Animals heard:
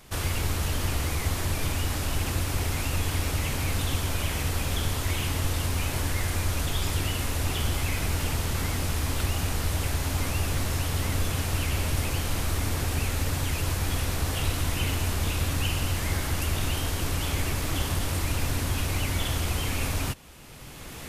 Black-headed Grosbeak